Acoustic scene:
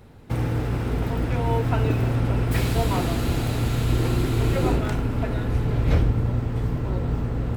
subway